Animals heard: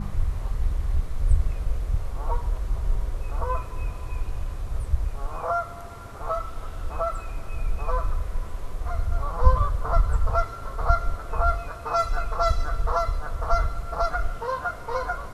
Canada Goose, Tufted Titmouse